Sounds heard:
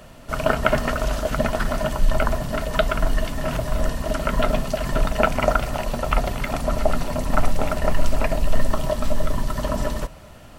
boiling, liquid